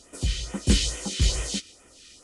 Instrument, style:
drum kit, rock